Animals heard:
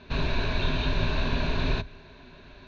Red Crossbill